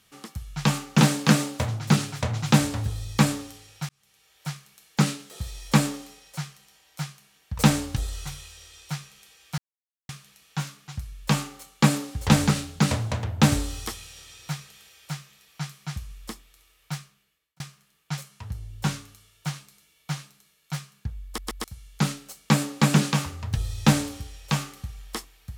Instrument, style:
drum kit, rock